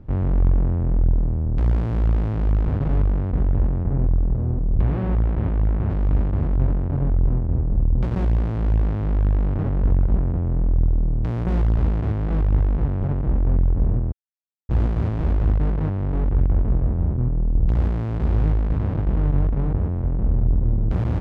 Chasing Molly os an experimental sound landscape built with no purpose but fill the void between a night without sleep and a stormed mind